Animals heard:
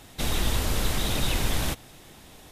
Red Crossbill